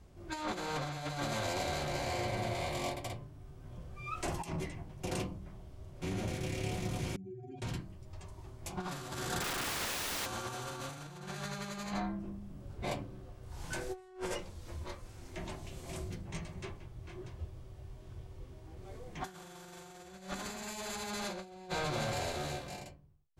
metal locker open close creaks slow groan
locker, creaks, close, groan, metal, open, slow